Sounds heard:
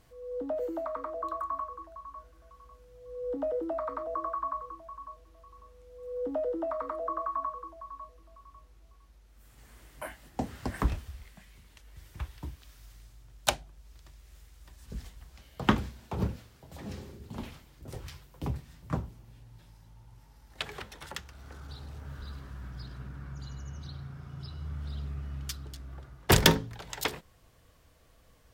footsteps, light switch, phone ringing, window open close